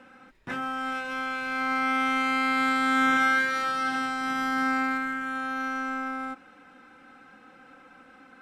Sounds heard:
bowed string instrument, musical instrument, music